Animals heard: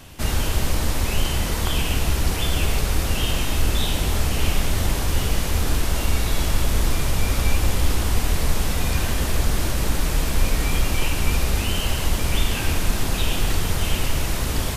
Scarlet Tanager, Tufted Titmouse, Wood Thrush